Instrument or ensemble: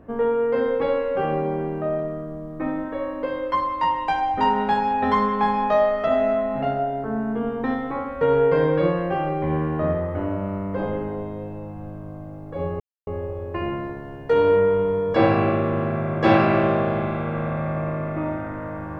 solo piano